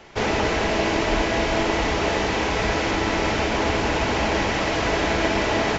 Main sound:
fan